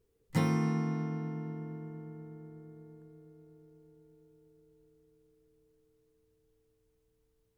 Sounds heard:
acoustic guitar, strum, guitar, plucked string instrument, musical instrument, music